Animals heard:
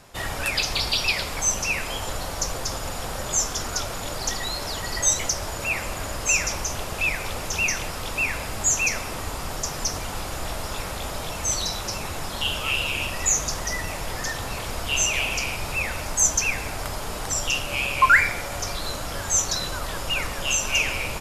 Black-backed Puffback, Collared Sunbird, Slate-colored Boubou